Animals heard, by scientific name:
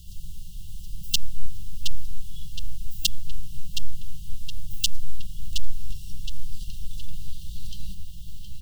Poecilimon elegans